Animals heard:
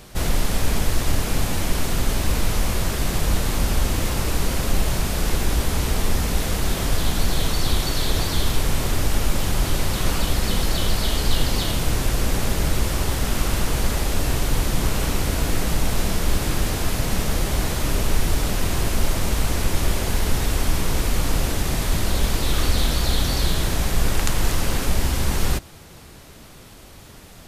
Ovenbird